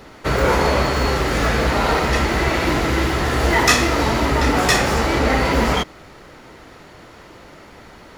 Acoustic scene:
crowded indoor